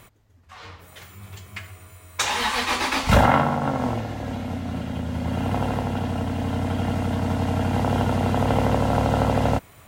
Aston Martin V8 Vantage start-up
Cold start-up sound of an Aston Martin V8 Vantage MY2009.
Captured using and iPhone 11 Pro
Aston-Martin, automobile, car, ignition, engine, vehicle, start, motor